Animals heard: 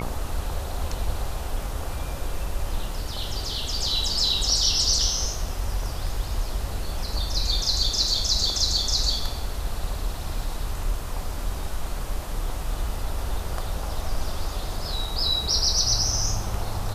Black-throated Blue Warbler, Chestnut-sided Warbler, Hermit Thrush, Mourning Warbler, Ovenbird, Pine Warbler